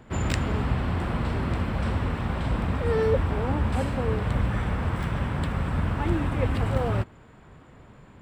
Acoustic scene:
residential area